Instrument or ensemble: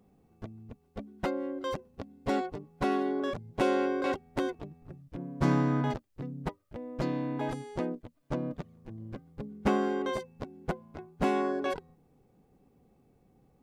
acoustic guitar